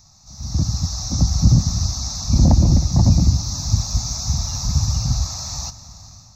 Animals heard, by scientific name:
Magicicada cassini